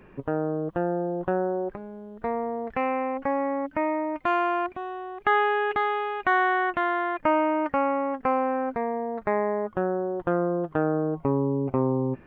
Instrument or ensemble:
electric guitar